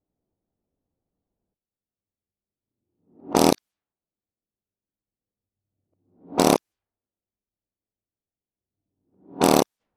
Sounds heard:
tools